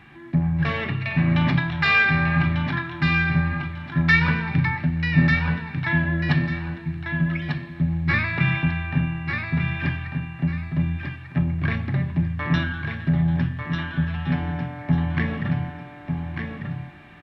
Blues Loop
A basic hard hitting loop.